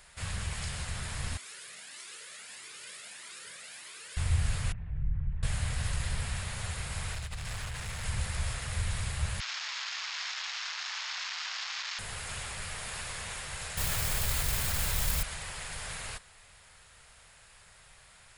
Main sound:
thunder